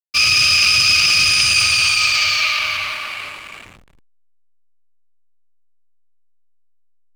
An artificial scream, produced via a feedback loop and an delayed octaver effect on an guitar amplifier.
amp: Laney MXD 30
cry, scream, synthetic